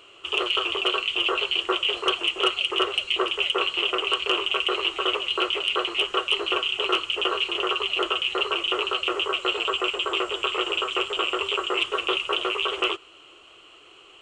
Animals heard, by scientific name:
Boana faber, Physalaemus cuvieri, Sphaenorhynchus surdus